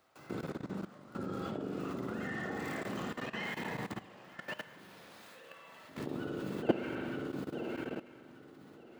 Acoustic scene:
residential area